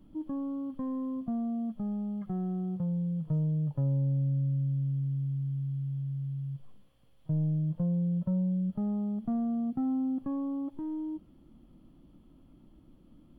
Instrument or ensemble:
electric guitar